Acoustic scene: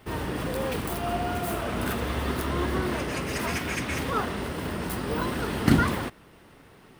residential area